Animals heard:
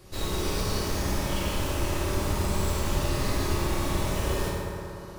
Black-throated Blue Warbler, Wood Thrush